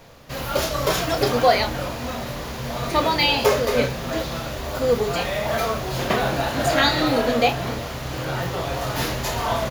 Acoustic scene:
restaurant